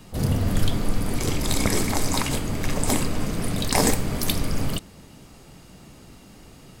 This is the sound of someone drinking on a fontain on the Roc Boronat building in UPF campus of Poblenou. The background noise is due to the engine of the fontain. It was recorded at 13:30.
Recorded using Zoom H4, normalized and fade-in/fade-out added with Audacity.
drink, campus-upf, UPF-CS12, water, Roc-Boronat, fontain